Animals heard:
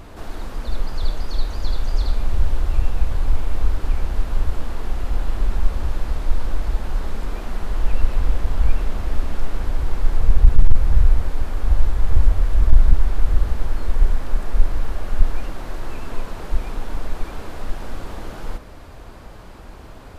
American Robin, Ovenbird